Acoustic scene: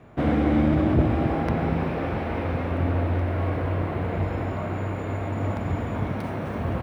street